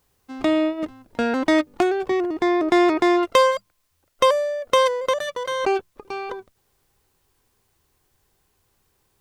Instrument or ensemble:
acoustic guitar